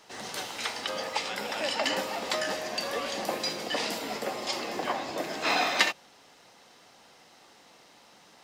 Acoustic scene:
restaurant